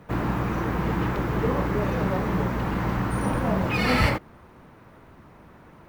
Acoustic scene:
residential area